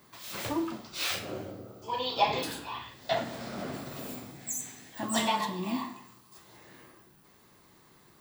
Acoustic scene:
elevator